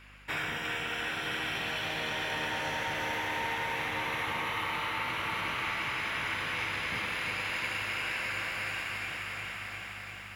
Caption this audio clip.
snowmobiles pass by far1
snowmobiles pass by far
by, far, pass, snowmobiles